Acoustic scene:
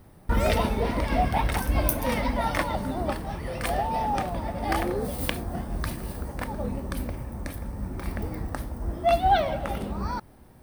park